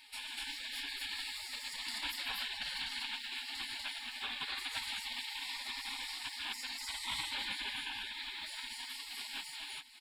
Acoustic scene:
cafe